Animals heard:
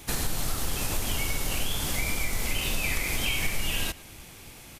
Rose-breasted Grosbeak, Wood Thrush